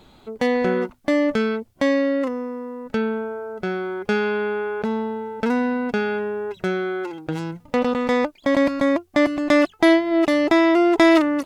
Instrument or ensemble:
acoustic guitar